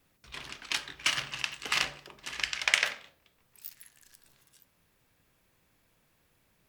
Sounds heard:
tools